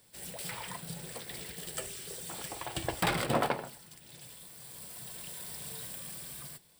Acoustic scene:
kitchen